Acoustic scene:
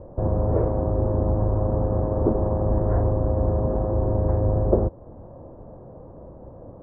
bus